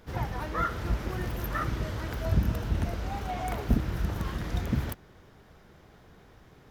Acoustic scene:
residential area